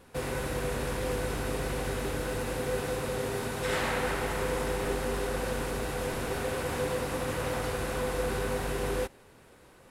ambiant hangar sound
hangar early morning sounds would make a good space sound
air, ambiant, con, ecohes, hanger, sound